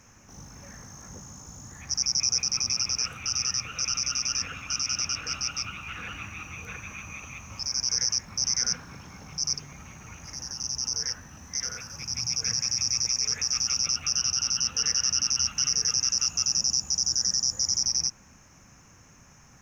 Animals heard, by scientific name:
Svercus palmetorum